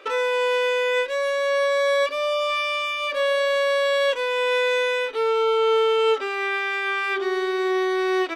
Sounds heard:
bowed string instrument, musical instrument, music